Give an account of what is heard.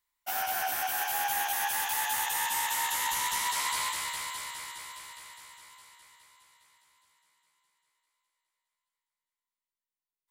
Noisy Riser
Two octave riser in key of C made with granular synthesis from samples I got off this website :)
build, drop, house, suspense, tension, trance